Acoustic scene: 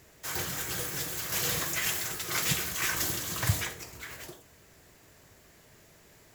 kitchen